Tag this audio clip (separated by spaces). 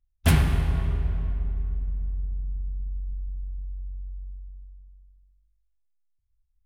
Hit Impact Metal